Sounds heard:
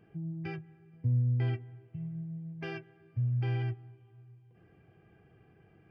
electric guitar, guitar, plucked string instrument, musical instrument, music